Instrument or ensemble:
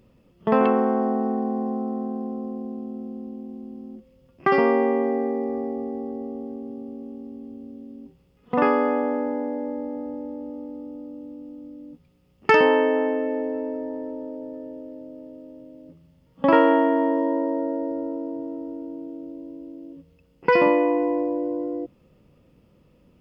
electric guitar